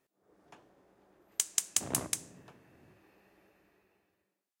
Gas-Lit Stove
High-Quality recording of lighting a stove, including that roar from the flame's ignition.
fire, ignition, ignite, gas-lit, stove, burning, flame, stove-top, lighter